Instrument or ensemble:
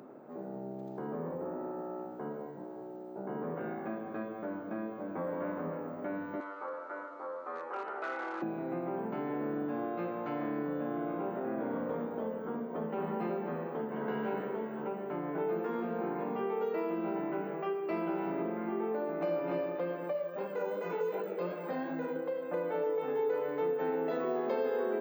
solo piano